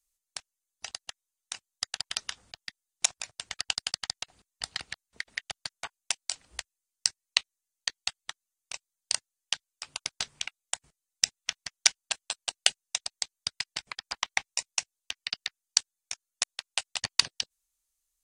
Sound of "clicks", made using a playstation 2 joystick, recorded with a very simple microphone and edited to be cleaner.
button, buttons, click, clicks, joystick, playstation, press, pressing, ps2